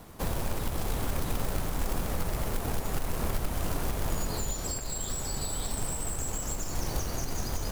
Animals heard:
Blackburnian Warbler, Common Yellowthroat, Golden-crowned Kinglet, Ovenbird